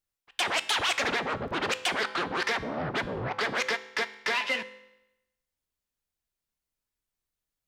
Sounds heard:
scratching (performance technique), musical instrument, music